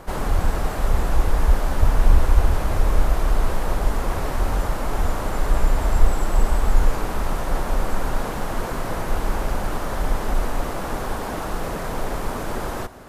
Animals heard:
Golden-crowned Kinglet